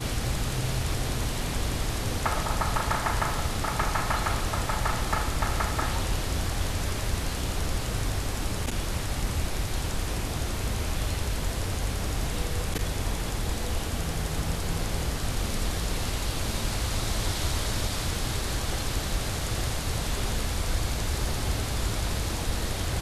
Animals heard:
Yellow-bellied Sapsucker